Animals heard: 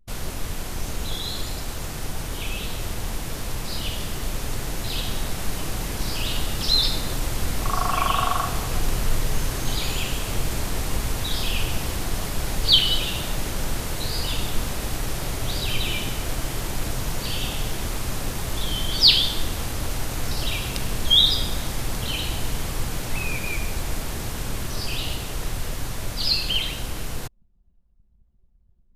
Blue-headed Vireo, Hairy Woodpecker, Red-eyed Vireo, Unknown